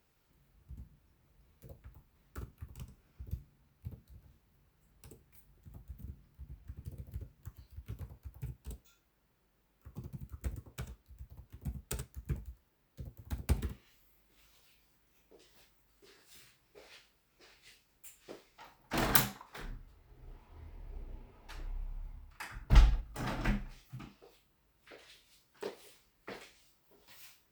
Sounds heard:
footsteps, keyboard typing, window open close